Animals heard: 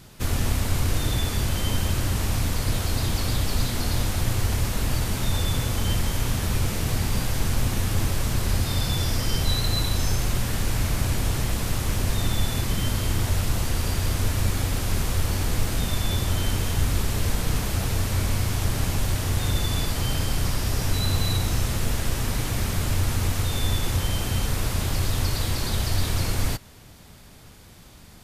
Black-capped Chickadee, Black-throated Green Warbler, Ovenbird